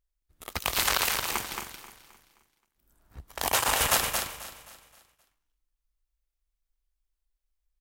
bite in crunchy bread
three different bites in chrunchy bread, pure recording with an highend dpa omni directional microphone, october 2018, no preprocessing, no filtering in postproduction,